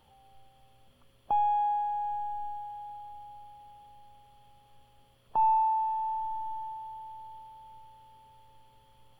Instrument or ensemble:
electric guitar